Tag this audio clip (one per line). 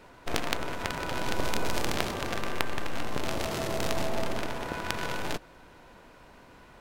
melody
love
happiness
orchestra
space
ambient